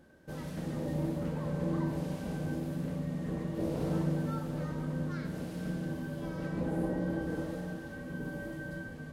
Sound from the River Don Engine located and demonstrated by a technician at the Kelham Island Museum in Sheffield. Recorded on May 27, 2018, with a Zoom H1 Handy Recorder.